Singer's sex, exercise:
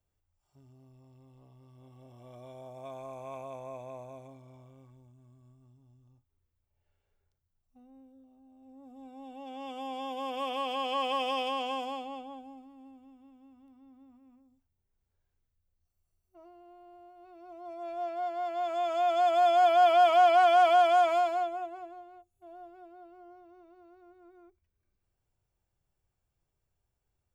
male, long tones